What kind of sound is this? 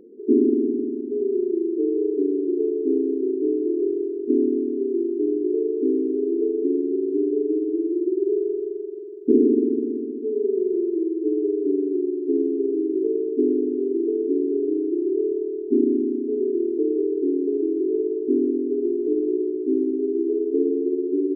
Whitney Music Box, Variation 6.
In this variation the 48 dots are arranged to trigger microtonal pitches in one octave.
Music generated using my own syd synthesis software.
whitney, wmb, microtones, jsyd, whitneymusicbox, processmusic